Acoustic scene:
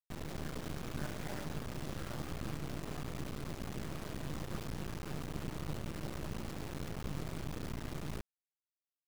subway